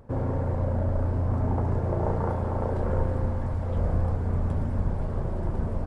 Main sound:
helicopter